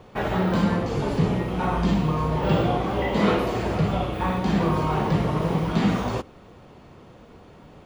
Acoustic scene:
cafe